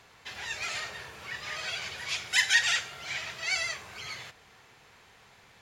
Roosting Corellas
All week, flocks of Corellas (a type of white cockatoo found in Australia) were filling the air and so was their screeching sound. They would frequently perch in trees and take off again, making everyone in the neighbourhood look outside their windows.